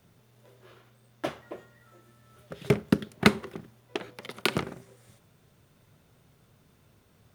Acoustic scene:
kitchen